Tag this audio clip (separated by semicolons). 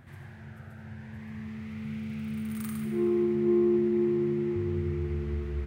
ambient; atmosphere; soundscape